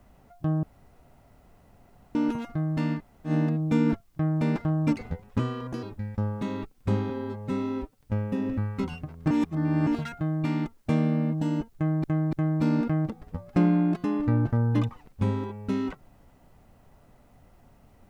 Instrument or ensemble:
acoustic guitar